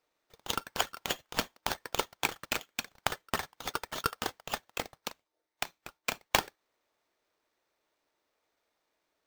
kitchen utensils, hitting measuring spoon ring
Recorded specially for use as Chain Mail movements and other such jingling.
jingling, metallic